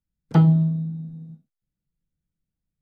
Upright Piano Pizz E Dull 1
A cool sound I made messing with an out-of-tune upright piano. The tuning is approximately "E."
Sample, Piano, Snickerdoodle, Keys, E